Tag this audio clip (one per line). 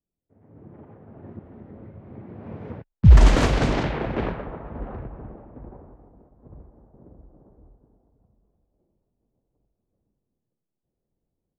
missile-strike
war
explosion
remix
fx
bomb
foley
sound-design
attack
sound-effect